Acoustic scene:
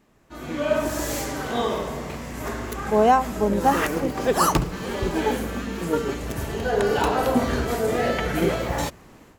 cafe